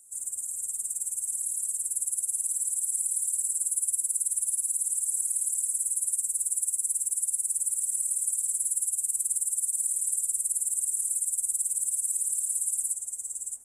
Świerszcze nagrane w Gąskach w okolicy latarni morskiej w lipcu 2018 roku
bug, crickets, field-recording, grasshopper, nature, night, summer